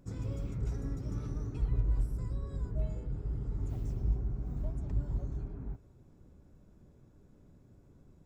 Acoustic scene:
car